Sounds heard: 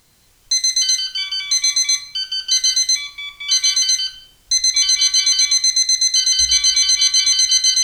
alarm